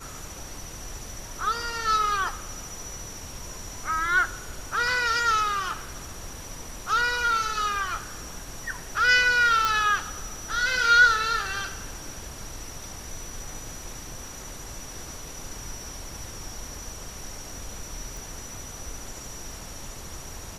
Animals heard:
Black-tailed Oriole, Hadada Ibis